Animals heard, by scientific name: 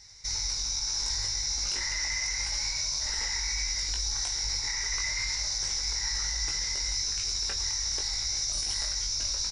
Boana albopunctata, Boana lundii